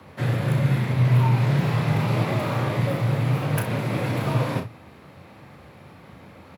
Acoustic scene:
residential area